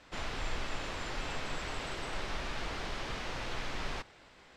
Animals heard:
Golden-crowned Kinglet, Red-breasted Nuthatch